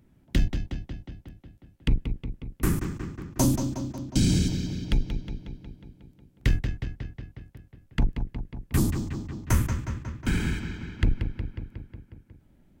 I used a circuit bent TR-707 and several outboard effects pedals to create this 40 BPM dub inflected beat.